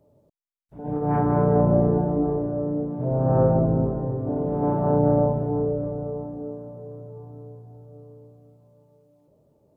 It samples String Quartet No. 12 in F Major, Op.